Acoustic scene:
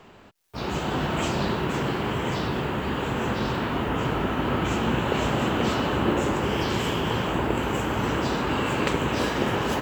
residential area